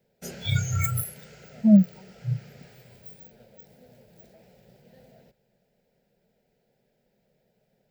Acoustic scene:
street